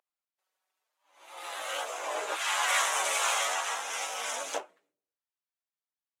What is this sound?
warp-optimized
A warping sound I used to create a time machine effect.
Recorded with AT2050 in a soundbooth - high SNR.
Transformed in Reaper.
transformation, swoosh, space, time-machine, warp